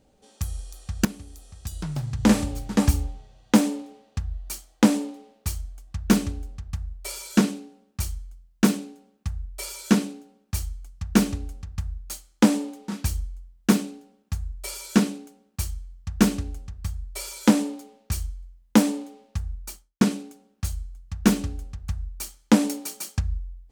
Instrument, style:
drum kit, funk